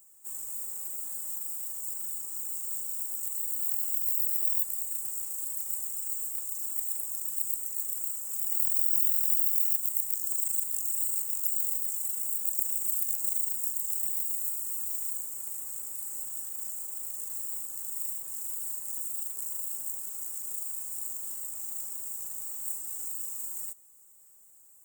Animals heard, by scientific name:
Saga hellenica